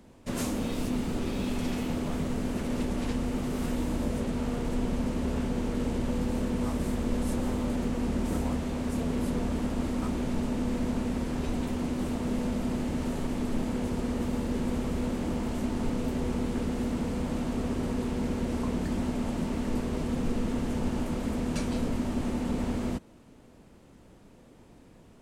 bus ride brooklyn bus annoucements stops passengers
Recording of a bus ride taken inside a bus in Brooklyn. NY, USA. Various announcements and the sound of passengers can be heard. Recorded with an H2N zoom recorder.